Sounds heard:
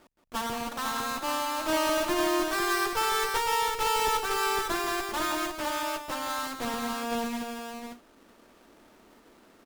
trumpet, brass instrument, musical instrument, music